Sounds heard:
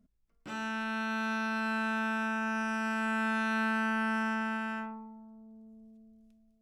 bowed string instrument, musical instrument, music